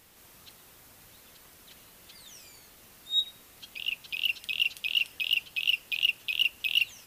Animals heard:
Pygmy Batis, Rufous Chatterer, Yellow-breasted Apalis